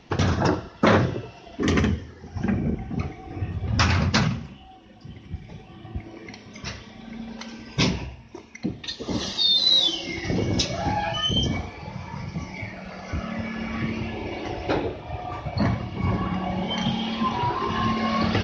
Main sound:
ship or boat